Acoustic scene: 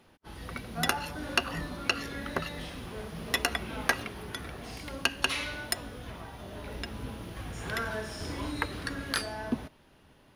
restaurant